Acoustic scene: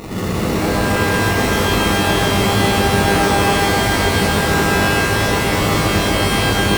subway